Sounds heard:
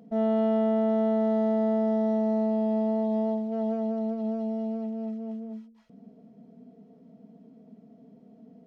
wind instrument and woodwind instrument, musical instrument, music